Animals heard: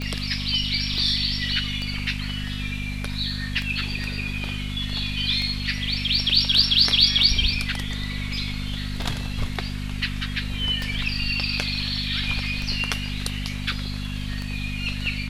Apapane, Hawaii Amakihi, Iiwi